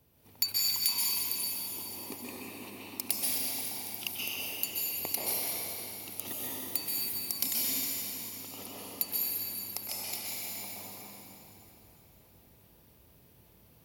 Swallowing cereals
Some spoon sounds can be heard.
breakfast, cereals, chew, chewing, food, morning, spoon, swallowing